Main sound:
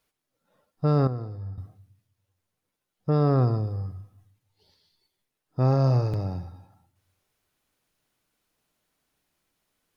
sigh